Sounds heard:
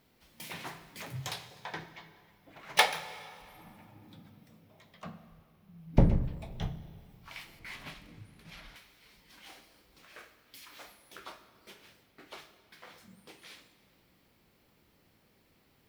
door open close, footsteps